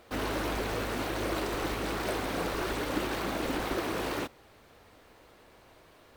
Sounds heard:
stream, water